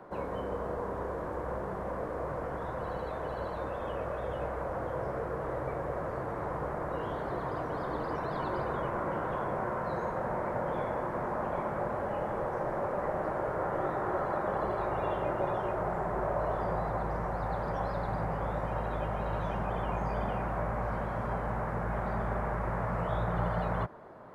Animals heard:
Common Yellowthroat, Veery